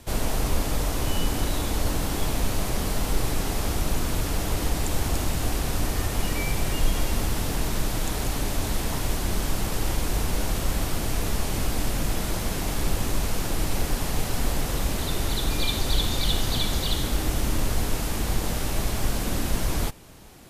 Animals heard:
Hermit Thrush, Ovenbird